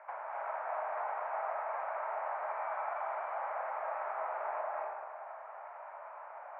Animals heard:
Hermit Thrush, Red-eyed Vireo